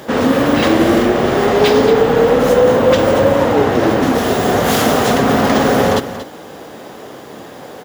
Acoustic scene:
bus